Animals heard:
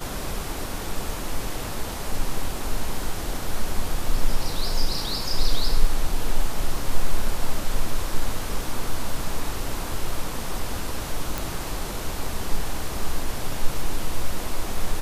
Common Yellowthroat